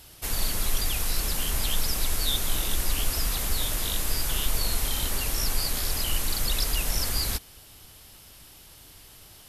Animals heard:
Eurasian Skylark